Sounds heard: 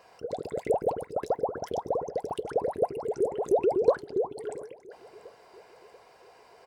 gurgling, water